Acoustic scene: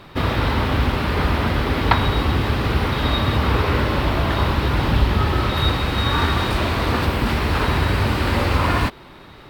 subway station